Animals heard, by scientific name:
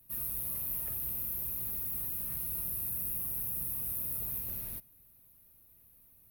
Neoconocephalus retusus